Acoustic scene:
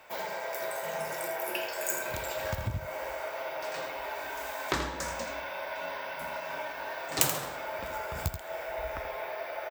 restroom